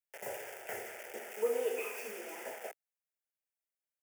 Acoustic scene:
elevator